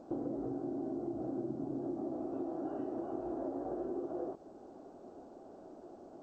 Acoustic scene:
park